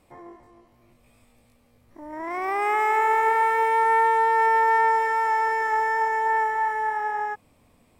moan7 ECHO HIGH PITCH
high pitched moaning of a woman for erie horror effect